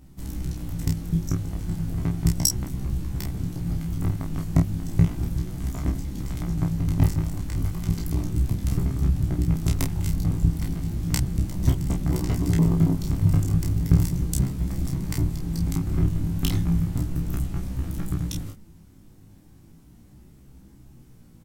Close recording of a wood burning stove, medium activity.
burn, burner, burning, chimney, combustion, cracking, crackle, crackling, field-recording, fire, fireplace, flame, flames, heat, hiss, hot, logs, sizzle, smoke, snap, spark, sparks, spit, stove, wood